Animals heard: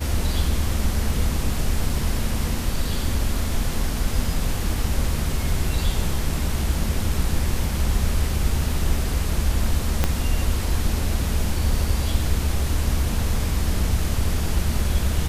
Black-throated Green Warbler, Hermit Thrush, Yellow-bellied Flycatcher